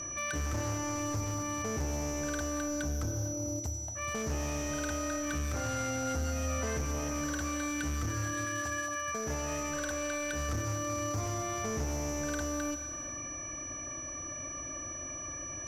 Desert Snake
High noon in snake town. Watch out for the eagles soaring overhead!
desert, game, music, loop, background, western, guitar, mexico, snake, trumpet, wild-west, cartoon, shaker, eagles